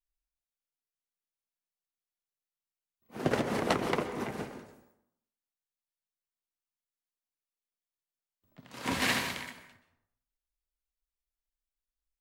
Toys Legos Shaken-Dropped by-JGrimm
Shaking a Lego Set box. Then dropping Legos and handling them.
RECORDED using AT4033 Mic in Adobe Audition 3 and then edited and cleaned up. Normalized to -.1
play, legos, shake, drop, toys, lego